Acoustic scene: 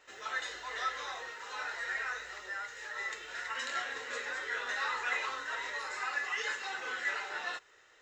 crowded indoor